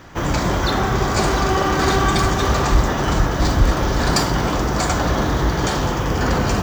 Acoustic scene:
residential area